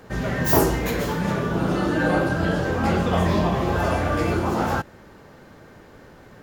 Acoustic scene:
crowded indoor